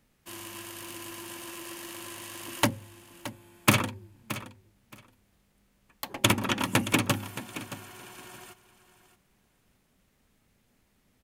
Automatic tapedeck rewind, fastforward, play
Electromechanical sounds of an automatic audio tape deck being rewound, fastforwarded and played briefly. This deck has digital controls that engage the play head and automatically stop at the end of the tape.
cassette, electric, electrical, machine, mechanical, motor, playback, solenoid, tape, whir